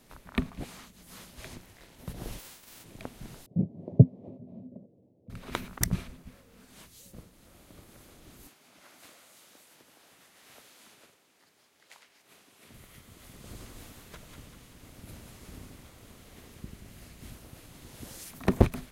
moving in bed sheets.
recorded with: Zoom H2n
bed, cosy, lakens, pillow, sheet, sheets